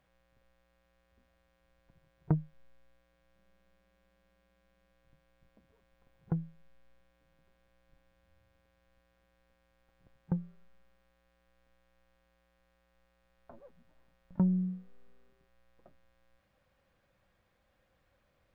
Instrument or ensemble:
electric guitar